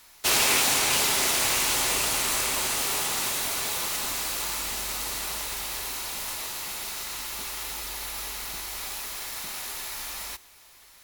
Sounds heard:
hiss